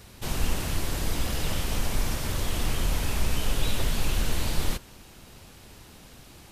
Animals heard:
Rose-breasted Grosbeak, Winter Wren